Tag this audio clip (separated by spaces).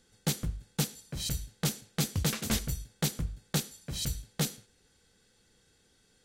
break breakbeat dnb